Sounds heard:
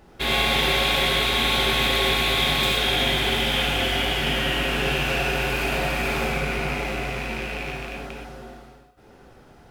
sawing, tools